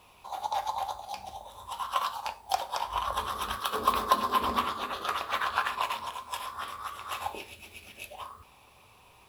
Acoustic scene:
restroom